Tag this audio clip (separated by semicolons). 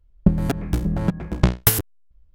minimal; loop; reaktor; loops; bleep; techno; glitch; wavetable